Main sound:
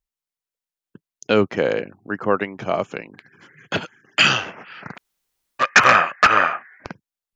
cough